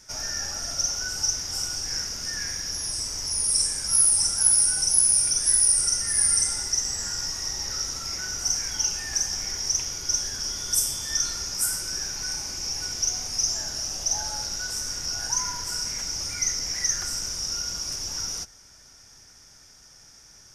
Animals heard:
Black-faced Antthrush, Black-spotted Bare-eye, Dusky-throated Antshrike, Gilded Barbet, Plumbeous Pigeon, Ruddy Pigeon, Screaming Piha, White-throated Toucan